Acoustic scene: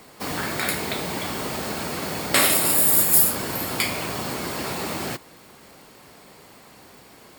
restroom